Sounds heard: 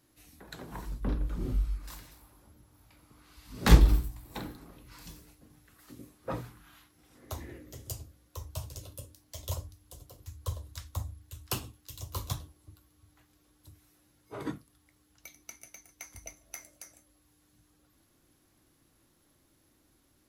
keyboard typing, window open close